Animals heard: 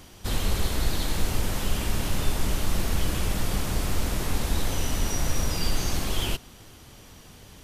Black-throated Green Warbler, Ovenbird, Scarlet Tanager